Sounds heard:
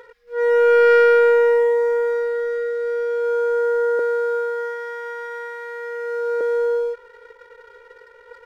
wind instrument and woodwind instrument, musical instrument, music